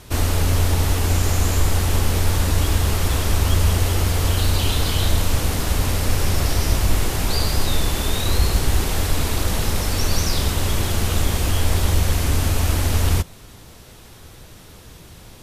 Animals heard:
Black-capped Chickadee, Chestnut-sided Warbler, Eastern Wood pewee, Pine Warbler, Scarlet Tanager